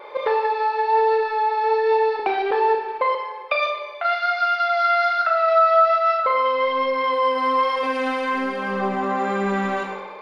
house sample with mellotron